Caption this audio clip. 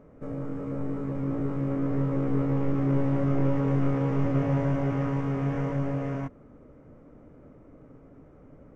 Porcelain Event count2
A doll which does whispers! SO IT IS! UNSETTLING ALSO!
scary, industrial, electric, spooky, noise, unsettling, effects